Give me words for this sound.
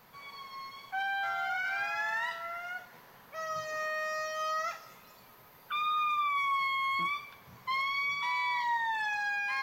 Lemur sfx
Indri lemurs calling. Recorded in the field in Madagascar.
Lemur, Indri, Madagascar